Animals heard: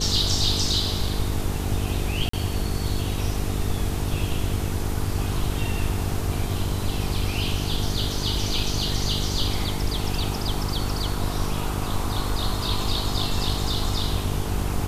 Black-throated Green Warbler, Blue Jay, Great Crested Flycatcher, Ovenbird, Red-eyed Vireo